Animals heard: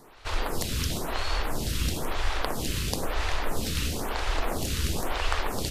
Eastern Wood pewee